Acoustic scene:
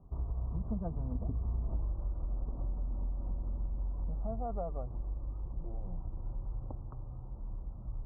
car